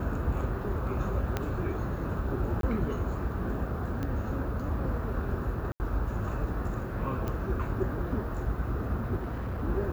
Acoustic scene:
residential area